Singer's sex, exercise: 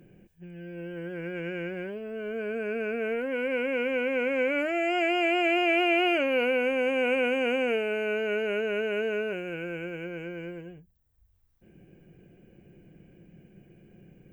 male, arpeggios